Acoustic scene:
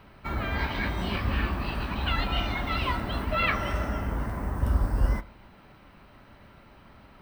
park